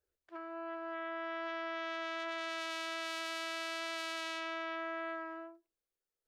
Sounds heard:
trumpet, brass instrument, musical instrument, music